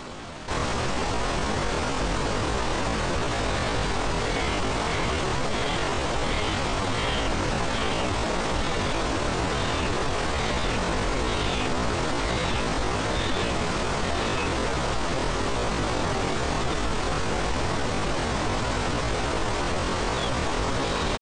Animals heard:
Steller's Jay